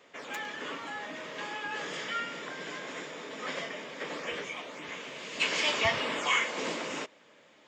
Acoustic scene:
subway